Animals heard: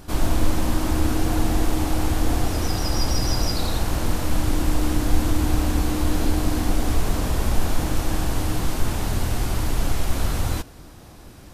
Yellow-rumped Warbler